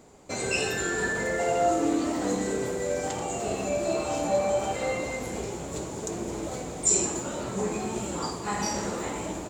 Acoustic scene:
subway station